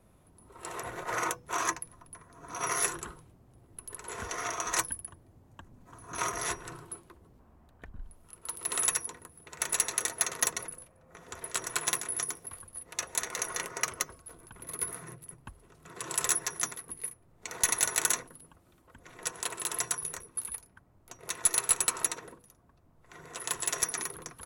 Scraping, jiggling and shaking a looped chain attached to the metal leg on a picnic table.
chain-link, chains, metal-chains, scrape